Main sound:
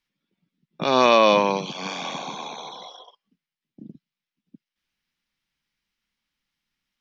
sigh